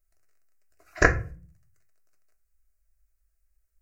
Sound effect of a book closing